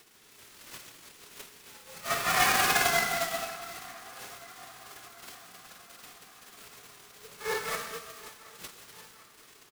Coyote from the window 2 ampl
Early one cold December morning, this coyote woke me. This recording is the second taken, and was recorded from indoors, listening out the window. Amplified and edited for noise in Audacity.